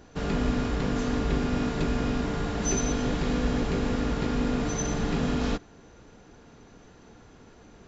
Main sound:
slide rail